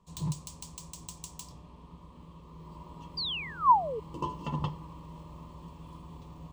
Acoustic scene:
kitchen